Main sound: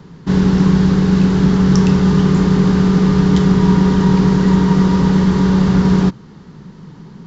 pump